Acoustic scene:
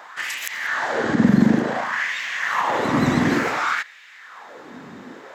residential area